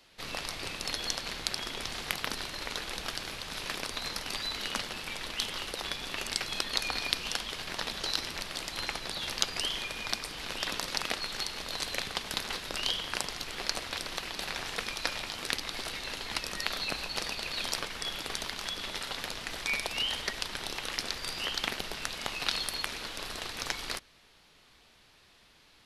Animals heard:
Apapane, Iiwi, Warbling White-eye